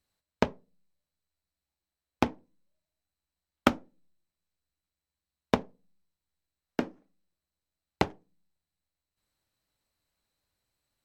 Plastic Hit 1
trash can plastic hit punch
plastic, hit, can, trash, punch